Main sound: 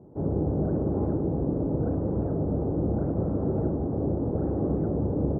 slide rail